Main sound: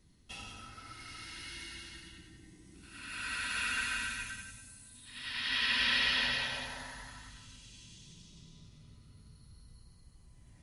drip